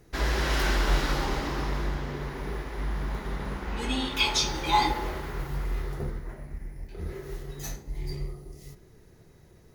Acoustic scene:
elevator